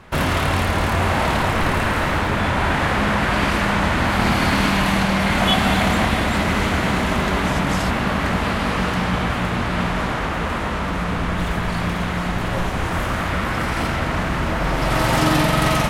Traffic ambience recorded at Haridwar, India. Indistinct children and people chatter also can be heard.